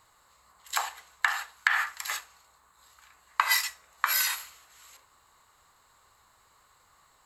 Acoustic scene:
kitchen